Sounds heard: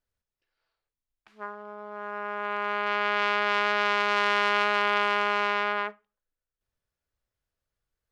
trumpet, brass instrument, musical instrument, music